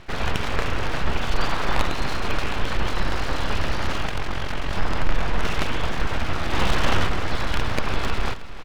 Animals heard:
Black-throated Blue Warbler, Eastern Wood pewee, Red-eyed Vireo